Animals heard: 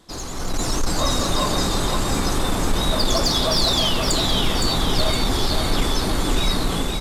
Rufous-collared Sparrow